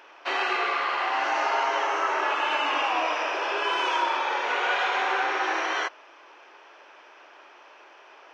A more effective attempt than UnrelentingAgony1, this time with an improved AnalogBox circuit and fewer artifacts. It's a mix of 3 separate runs of an AnalogBox circuit I designed to sound just human enough to be disturbing. The first one I put into my "musical" pack but this one has less of the background "singing" and so I'm going to put it in the Backgrounds pack instead. Also, this file is a seamless loop, unlike the first attempt.
Warning: any sensitive person should avoid listening to this. Most people will find it overwhelming to listen to the entire duration of the clip (my apologies to the moderator who gets to approve this). Just keep reminding yourself that it was generated entirely by a virtual synthesizer circuit. No humans or other living creatures or any recorded sounds were used in producing this sound, despite what you may think you hear. It's lots of oscillators and filters, some delays, etc., with the generated bytes written to the disk drive. That's all.
abox, anguish, crying, despair, hell, horror, loop, sadness, singing, suffering, torment, vocals, wailing